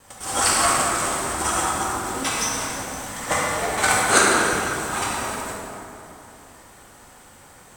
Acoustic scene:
kitchen